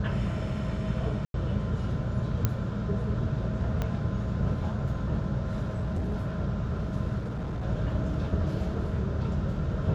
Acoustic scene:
subway